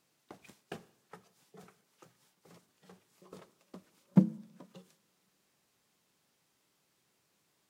someone climbing a wood ladder up to a loft